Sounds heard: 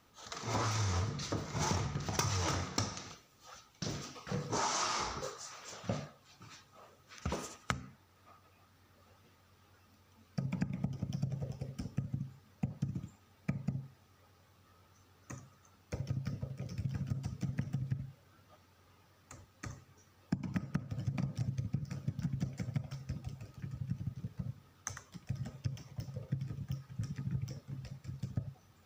keyboard typing